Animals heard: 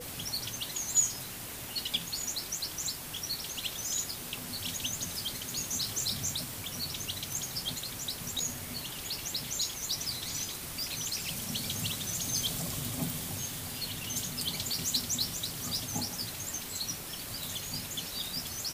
Mariqua Sunbird